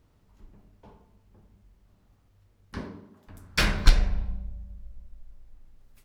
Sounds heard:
slam, door, domestic sounds and home sounds